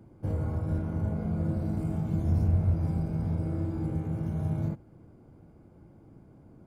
Dark Cave Horns Fantasy Creatures War Thriller Scary Atmo Ambience Atmosphere Surround North